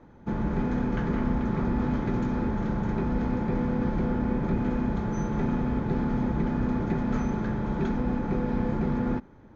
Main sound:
slide rail